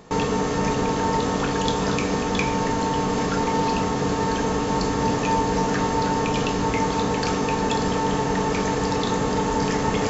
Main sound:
pump